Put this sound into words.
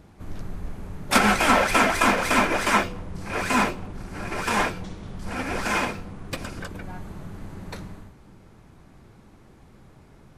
Citroen Xantia 2.0 HDI Startversuche
Try to start my 2.0 HDI Citroen Xantia. Battery is emty.
start, car, diesel, battery, Citroen, emty